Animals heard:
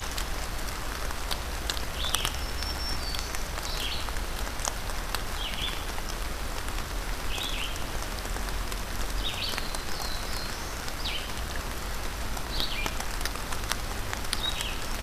Black-throated Blue Warbler, Black-throated Green Warbler, Red-eyed Vireo